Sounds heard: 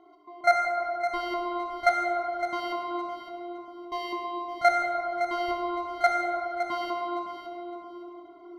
ringtone, telephone, alarm